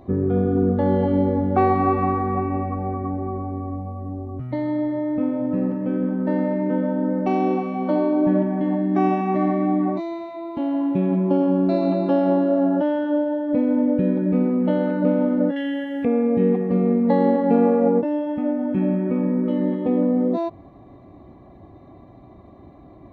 STUDY IN B MINOR-SLO (FS)
Recorded with my Epi SG through the Focusrite interface and Walrus Slo pedal on dream setting. Edited with Reaper and thanks to Kenny Gioia for the tips. Thanks. :-)
SETTING, GUITAR, DREAM, SLO, PEDAL